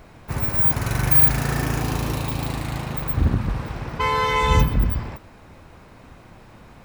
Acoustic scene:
street